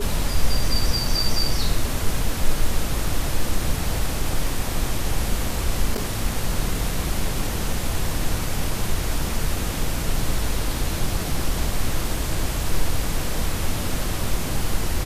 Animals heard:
Yellow-rumped Warbler